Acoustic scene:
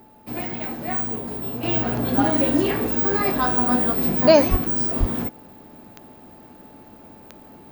cafe